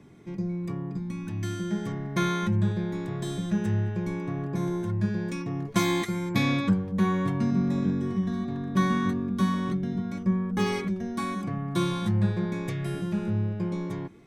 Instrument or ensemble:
acoustic guitar